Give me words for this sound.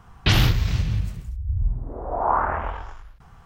Sampled from my beloved Yamaha RM1x groovebox (that later got stolen during a break-in).
atmospheric, effect, fx, noise, odd, sample, sci-fi, space, strange, weird, Yamaha-RM1x